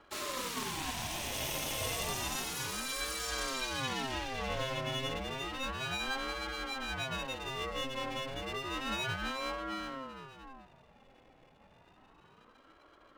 Stinger Build Up
A quick nail biting sound which builds in speed to get anxiety up. Use it wisely.
creepy, scary, horror, tense, stinger